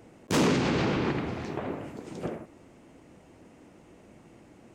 Made with fireworks